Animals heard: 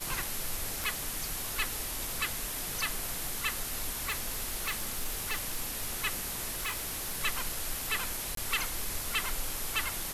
Erckel's Francolin